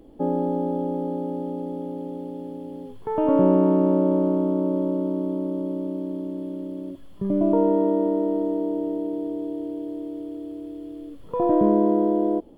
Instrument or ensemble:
electric guitar